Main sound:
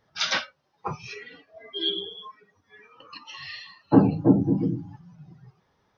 sigh